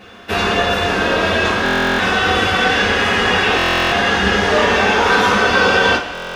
Call to Prayer at Marina Mall
Call to prayer recorded inside Dubai Marina Mall, as shoppers continue about their business.
azan, mall, shopping, adhn, Call-to-prayer